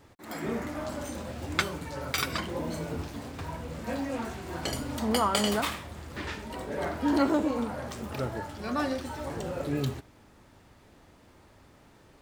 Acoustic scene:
restaurant